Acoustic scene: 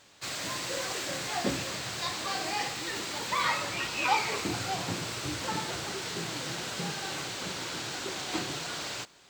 park